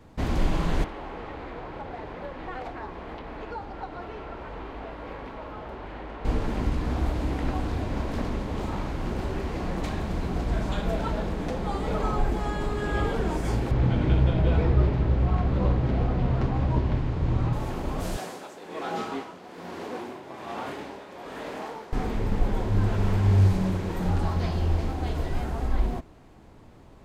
City walk in Hong-Kong.
I recorded this audio file while I was walking through Hong-Kong city. You can hear some typical sounds and noise from this town, like traffic, people talking, walking, etc…
Recorded in March 2015, with an Olympus LS-100 (internal microphones).